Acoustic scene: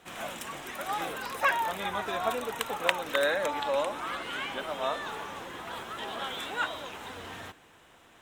park